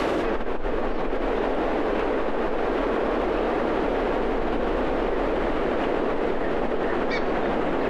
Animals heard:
Hawaii Amakihi